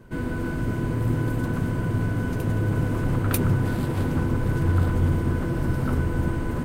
Landing sounds and Taxi messages
Plane lands, hostess gives the speech (1:07 - 2:44). Recording - Edirol R-09 internal mics. Fortunately they don't screen for nerds on planes (yet!
aircraft, cabin-noise, jet, aeroplane, field-recording, machines, plane, airplane, ambience